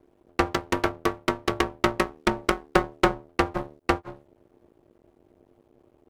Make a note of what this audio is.
Pipe-Drum
Recorded plastic sectioned pipe unfolding. Nice rhythmic percussion.
percussion, pipe, pipe-sound, plastic, plastic-pipie-sound, rythm